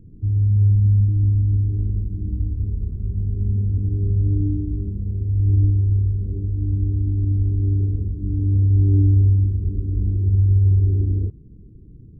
Peaceful Air Plane
This is a field recording of an air plane, slightly denoised from birds sounds. Stereo field is also processed.
Recorded in Moscow region, Russia with DPA 4060, Telinga dish, Sound Devices MixPre-D and Sony PCM D100